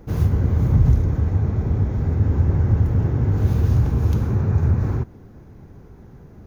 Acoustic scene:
car